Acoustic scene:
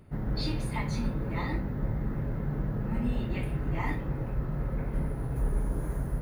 elevator